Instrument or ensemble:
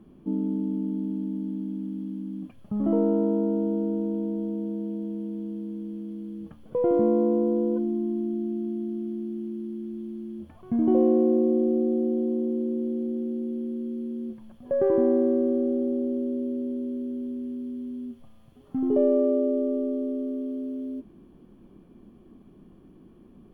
electric guitar